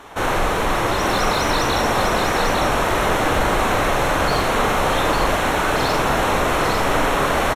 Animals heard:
Dusky Flycatcher, MacGillivray's Warbler